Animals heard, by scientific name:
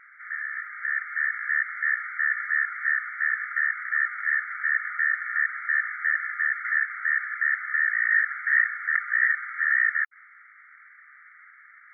Neocurtilla hexadactyla